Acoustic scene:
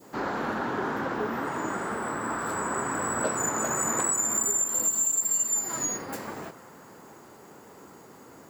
street